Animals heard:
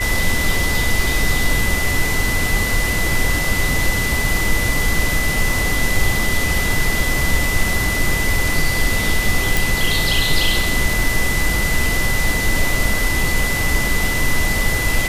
Mourning Warbler, Ovenbird